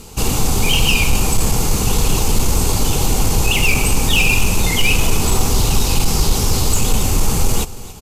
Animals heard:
American Robin, Ovenbird, Red-eyed Vireo